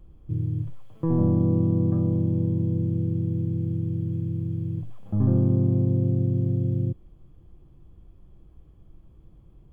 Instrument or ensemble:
electric guitar